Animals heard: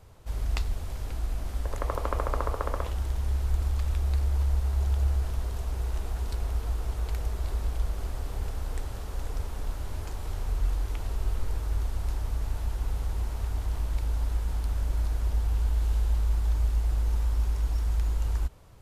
Black-and-white Warbler, Pileated Woodpecker